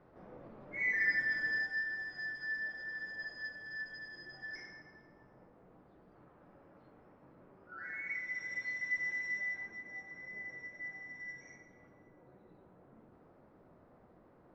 20060625.knife.sharpener
the whistle used by an itinerant knife sharpener, recorded in a narrow street in Sevilla, Spain /el silbato de un afilador, grabado en una calle estrecha de Sevilla
city, streetnoise, field-recording, whistle